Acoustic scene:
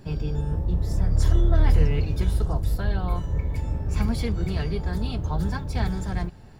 car